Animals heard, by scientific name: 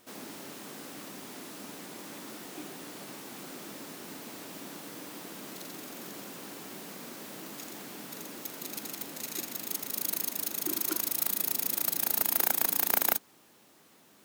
Anelytra tristellata